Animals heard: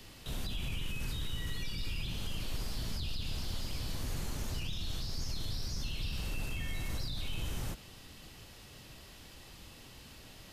Common Yellowthroat, Hermit Thrush, Ovenbird, Red-eyed Vireo, Wood Thrush